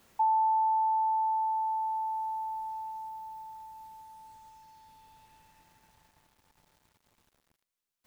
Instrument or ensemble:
vibraphone